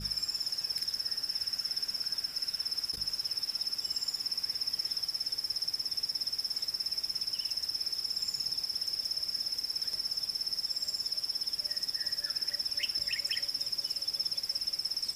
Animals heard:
Common Bulbul